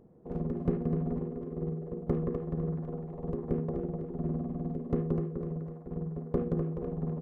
weird synthetic rolled drum